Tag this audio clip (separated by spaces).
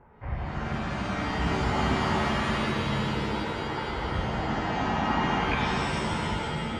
highway traffic car noise